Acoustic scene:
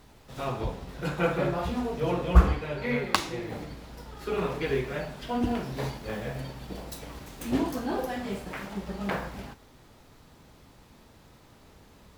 restaurant